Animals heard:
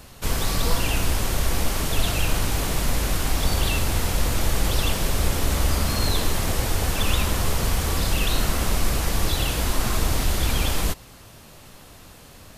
Red-eyed Vireo